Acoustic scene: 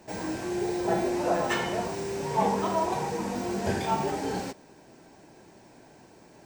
cafe